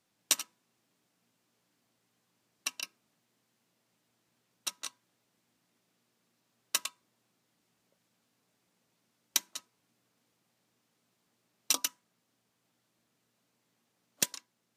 Sound of metal drawer handle being jostled, recorded with internal mic of iPhone 4S (sorry to all audio pros 😢). Poor man's imitation of unknown mechanical sound inside grandfather clock.